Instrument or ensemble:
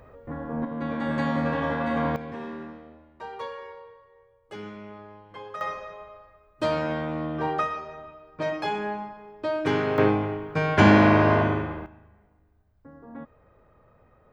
solo piano